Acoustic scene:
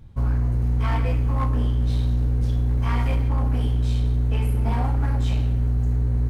subway station